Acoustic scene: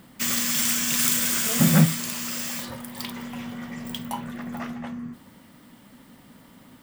restroom